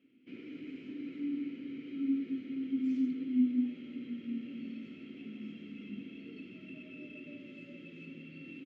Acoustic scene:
subway